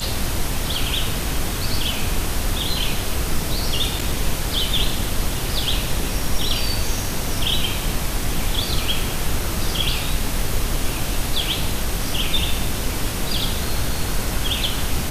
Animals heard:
Black-throated Green Warbler, Red-eyed Vireo